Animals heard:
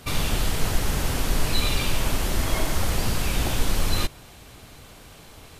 Blue Jay